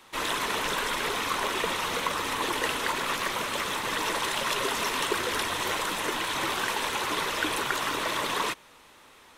This recording was made along the Ocoee River in Tennessee. It is a combination of 3 or 4 recordings from different locations along the river put into one file.
running-water, tennessee